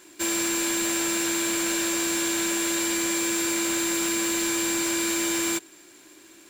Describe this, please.
just a clip of my shopvac while I was vaccuming my studio :)